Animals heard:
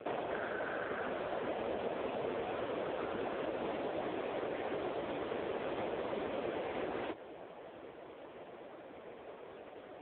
Downy Woodpecker